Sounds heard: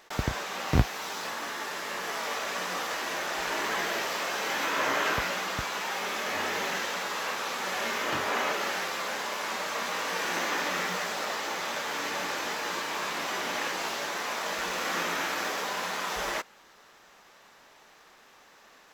vacuum cleaner